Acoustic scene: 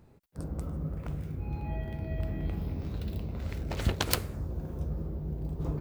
elevator